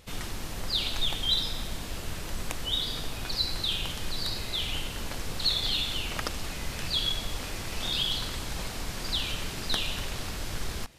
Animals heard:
Blue-headed Vireo